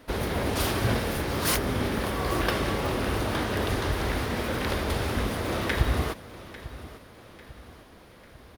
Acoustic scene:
subway station